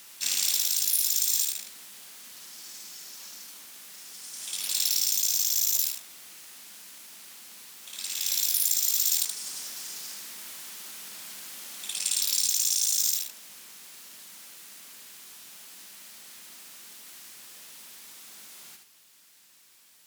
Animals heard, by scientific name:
Chorthippus eisentrauti